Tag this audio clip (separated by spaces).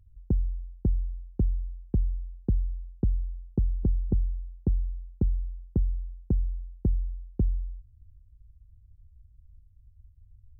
110bpm drumloop kick